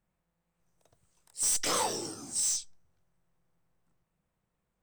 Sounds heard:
speech, human voice